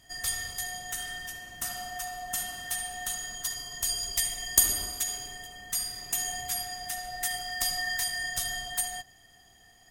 Nagra ARES BB+ & 2 Schoeps CMC 5U 2011. brush rubbed on a small bell
bell, brush, rubbed